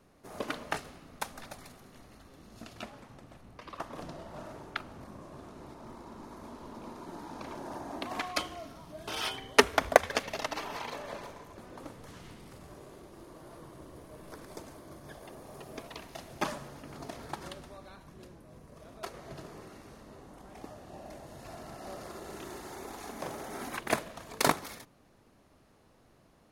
Skate Board Park Zurich
Zurich skate park is the audio recorded from a skate park near the Langstrasse area in Zurich city.